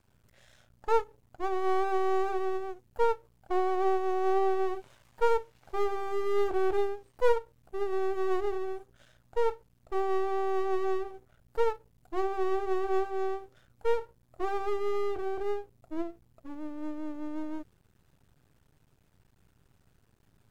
singing twinkle twinkle, Mr. moon
A female voice singing twinkle twinkle little star and Mr. Moon
voice, twinkle-twinkle-little-star, female, nursery-rhyme, singing, Mr-Moon